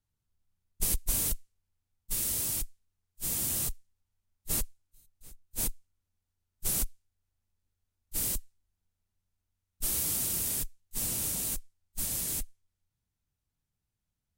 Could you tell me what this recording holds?
Air compressor 1
Needed some white noise, took a can of compressed air and did a bunch of short bursts using AT2020 condenser microphone.
air, blowing, bursts, compressor, effects, fffwwwww, noise, sfx, short, white